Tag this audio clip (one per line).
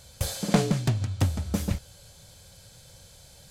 180bpm
drum
acoustic
loop
jazz
4
polyrhythm